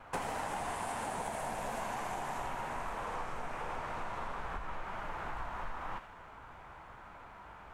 A truck with missing beginning in the sound an two cars at the road some kilometer from our house. Recorded with Zoom H4.